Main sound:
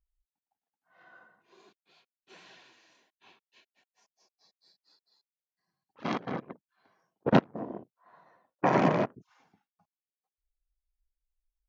sniff